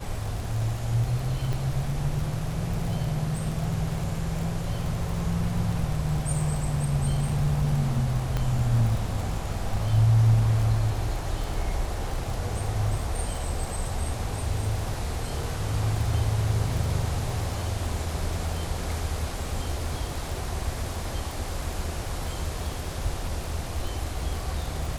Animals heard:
American Goldfinch, Black-capped Chickadee